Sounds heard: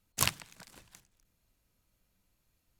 crack